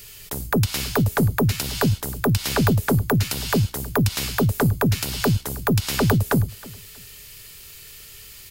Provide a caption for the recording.
ultra hardcore beat sample
rave, ultra-hardcore, techno, dance, club